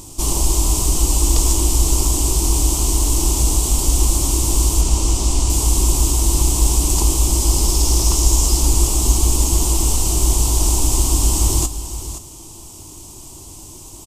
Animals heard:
Blackburnian Warbler, Northern Parula